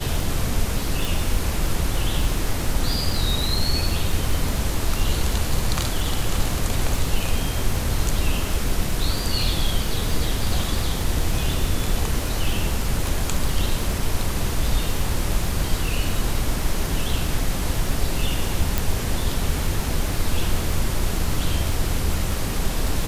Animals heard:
Eastern Wood pewee, Ovenbird, Red-eyed Vireo